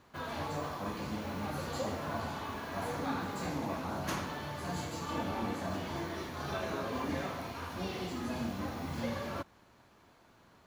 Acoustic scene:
crowded indoor